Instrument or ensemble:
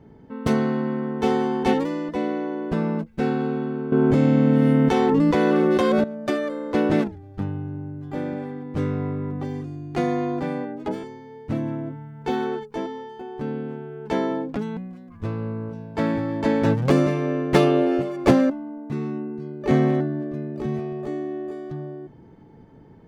acoustic guitar